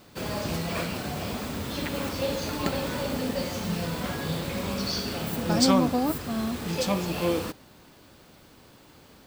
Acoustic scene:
crowded indoor